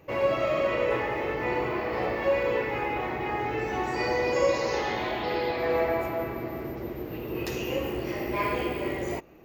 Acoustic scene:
subway station